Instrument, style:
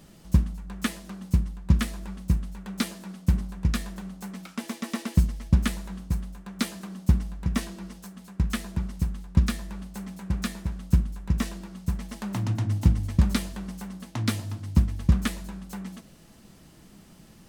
drum kit, rock